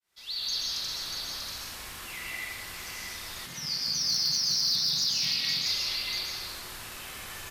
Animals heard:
Black-capped Chickadee, Louisiana Waterthrush, Ovenbird, Veery, Wood Thrush